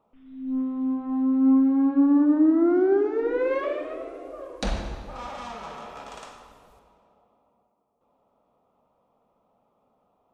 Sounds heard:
squeak